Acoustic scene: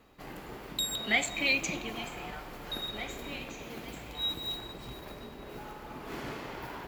subway station